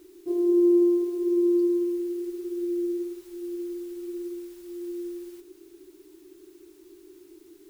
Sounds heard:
harp, musical instrument, music